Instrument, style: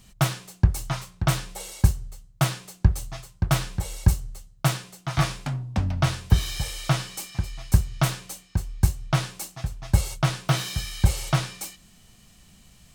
drum kit, jazz